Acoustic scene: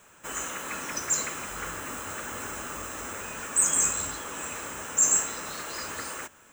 park